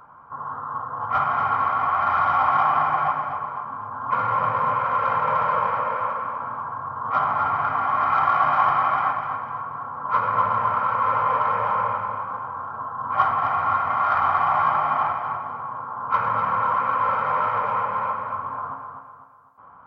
Breathing Man Machine 2
A new breath of an android, robot, a machine or an alien. created with the plex synthesizer.
This time: more FX.... guitar amp, stomps, chorus....
alien, android, artificial, bionic, cyborg, galaxy, machine, mechanical, robot, space, spaceship